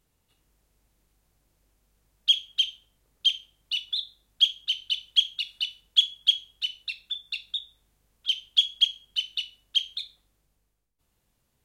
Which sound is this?
Sound of sparrows with bird call (decoy). Sound recorded with a ZOOM H4N Pro.
Son de moineaux d’eau fait avec un appeau. Son enregistré avec un ZOOM H4N Pro.
birds, appeau, sparrow, decoy, cri, animals, bird, moineau, birdsong, animal, calling, bird-call, oiseau, nature, call